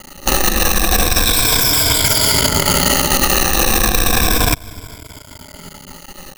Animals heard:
Canada Warbler